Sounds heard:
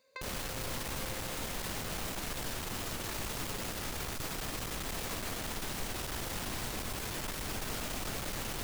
keyboard (musical), musical instrument, music